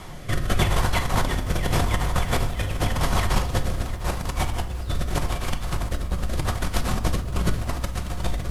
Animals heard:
Northern Cardinal